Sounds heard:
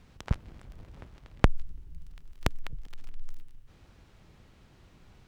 crackle